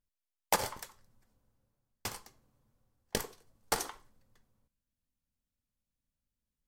#5 Scrap Stab
ting, metal, iron, shiny, clang, steel, metallic